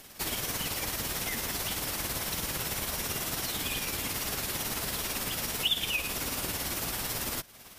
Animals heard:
Common Bulbul